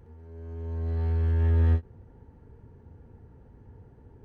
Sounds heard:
bowed string instrument, musical instrument, music